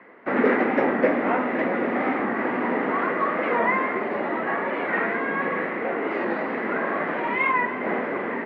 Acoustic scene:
crowded indoor